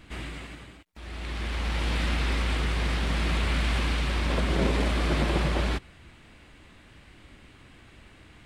Thunderclaps from a violent thunderstorm.
1:18 - Recorded Spring of 1989 - Danbury CT - EV635 to Tascam Portastudio.